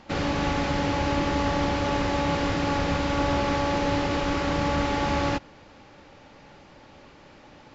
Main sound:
fan